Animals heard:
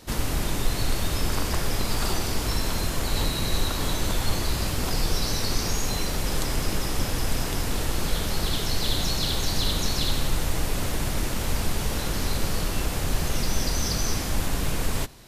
Northern Parula, Ovenbird, Winter Wren